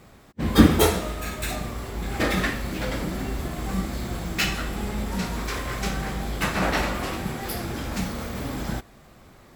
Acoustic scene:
cafe